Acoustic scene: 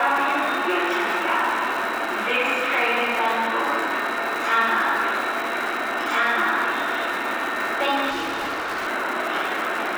subway station